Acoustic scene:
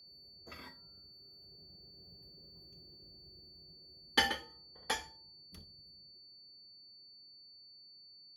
kitchen